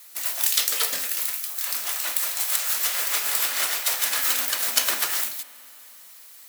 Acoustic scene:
restroom